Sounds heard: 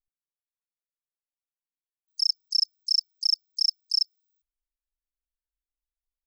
cricket, insect, wild animals, animal